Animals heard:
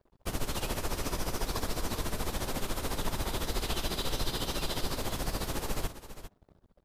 Chestnut-sided Warbler, Ovenbird